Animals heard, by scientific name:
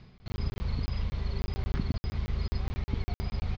Tettigonia viridissima